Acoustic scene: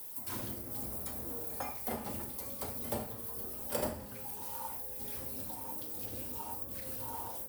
kitchen